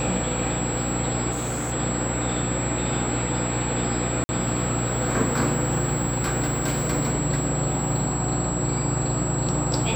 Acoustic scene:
elevator